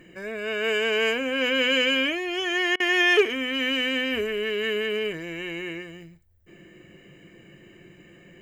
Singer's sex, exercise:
male, arpeggios